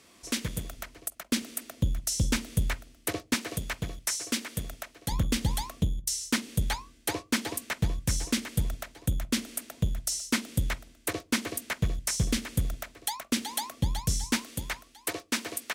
KORG EMX1 Pseudo Dub
Drumloop from popular Korg EMX1 with fx
reverb, fx, electro, drumloop, echo, dub, beat, korg, emx1, rap, hiphop, style, electribe